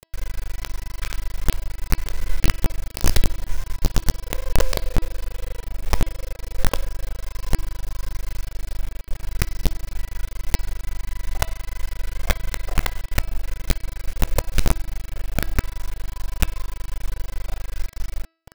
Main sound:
mosquito